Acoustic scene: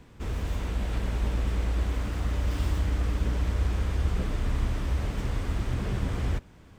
bus